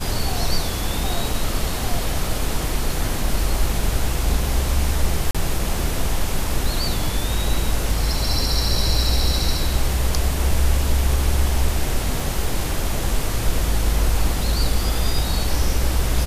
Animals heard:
Black-throated Green Warbler, Eastern Wood pewee, Pine Warbler, Yellow-billed Cuckoo